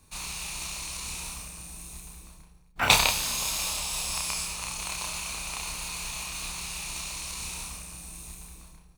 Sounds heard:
hiss, water